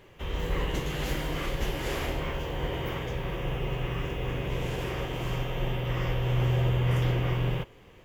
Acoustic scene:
elevator